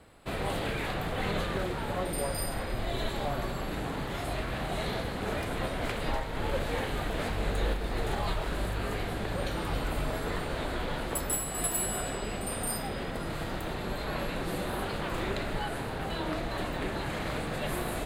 Covent Garden - Taxi Bike Bells